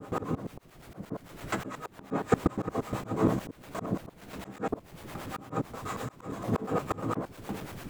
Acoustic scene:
kitchen